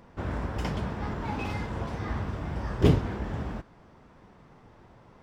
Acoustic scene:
residential area